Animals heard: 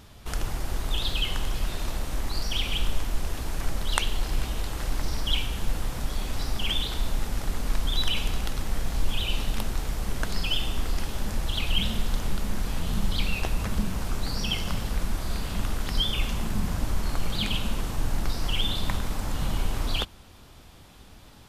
Red-eyed Vireo